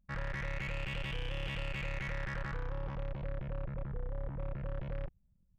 TR LOOP 0406
loop psy psy-trance psytrance trance goatrance goa-trance goa
goa, goa-trance, goatrance, loop, psy, psy-trance, psytrance, trance